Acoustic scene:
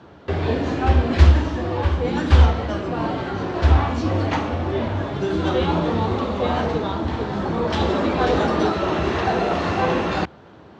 cafe